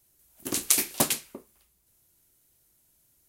A body falling to a wood floor, natural reverberation present.